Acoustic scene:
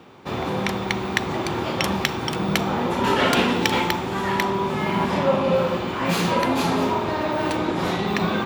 restaurant